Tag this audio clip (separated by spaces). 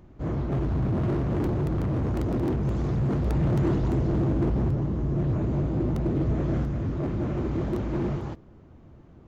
experimental generative sci-fi electronic processed ambience alien soundscape